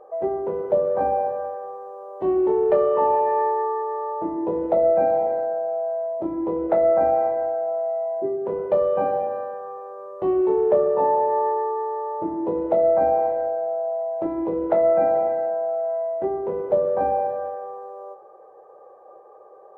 Piano loops 034 octave up long loop 120 bpm
120, 120bpm, samples, bpm, free, Piano, simple, music, loop, simplesamples, reverb